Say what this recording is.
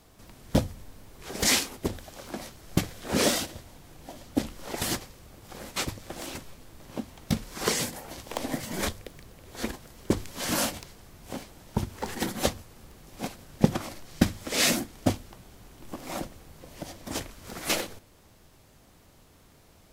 soil 15b darkshoes shuffle tap
Shuffling on soil: dark shoes. Recorded with a ZOOM H2 in a basement of a house: a wooden container placed on a carpet filled with soil. Normalized with Audacity.
footstep, step, steps, walk, walking